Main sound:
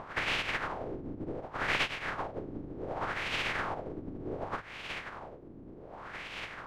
mosquito